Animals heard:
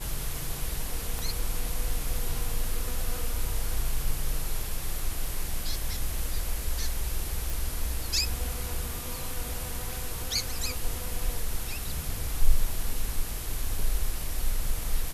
Hawaii Amakihi, House Finch